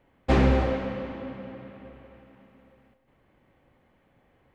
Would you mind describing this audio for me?
⇢ GREAT Synth 2 C
Synth C. Processed in Lmms by applying effects.